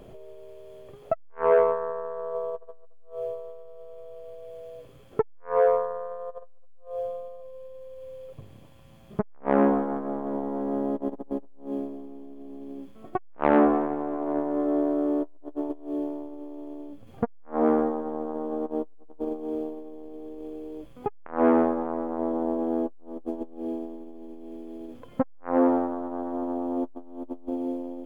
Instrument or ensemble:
electric guitar